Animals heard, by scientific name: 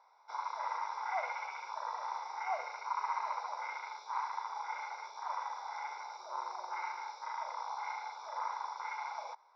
Boana albopunctata, Physalaemus cuvieri